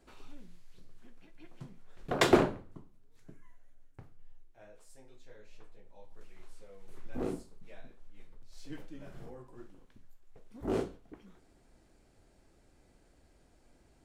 Chairs Dragging Across Stone Floor
Number of chairs being dragged across a hard floor in an otherwise quiet room. Ideal for subtle classroom atmos.